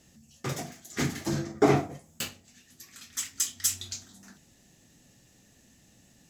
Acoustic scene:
restroom